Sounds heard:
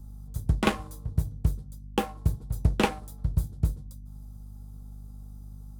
drum kit, percussion, musical instrument, music